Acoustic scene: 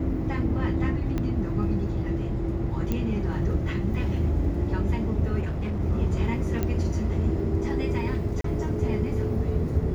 bus